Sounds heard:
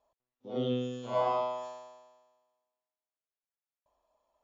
speech synthesizer, speech, human voice